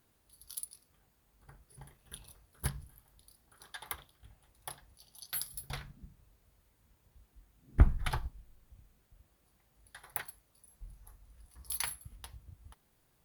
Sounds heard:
door open close, keychain